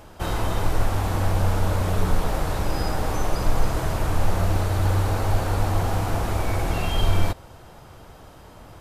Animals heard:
Hermit Thrush